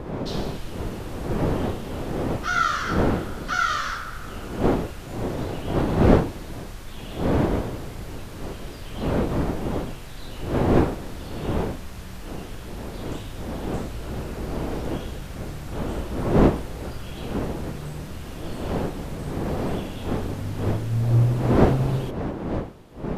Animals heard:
American Crow, Ovenbird, Red-eyed Vireo